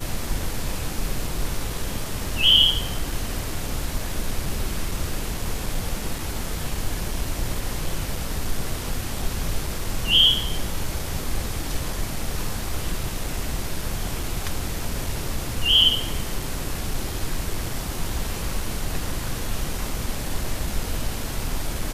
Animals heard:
Veery